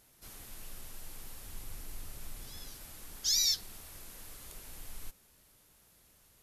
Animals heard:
Hawaii Amakihi